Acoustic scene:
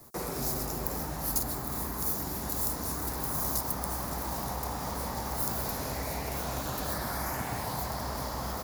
street